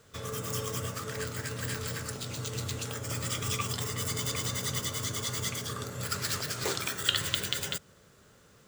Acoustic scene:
restroom